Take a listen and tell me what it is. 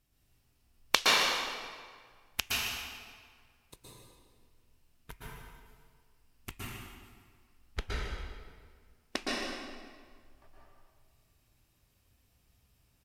Various sounds of gentle skin on skin interactions such as grabbing, slight slapping, patting, rubbing, etc.
arm, smack, rub, pat, hand, skin, grab, slap